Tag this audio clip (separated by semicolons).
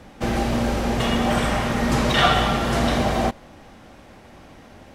gym; lift; sony-ic-recorder; strong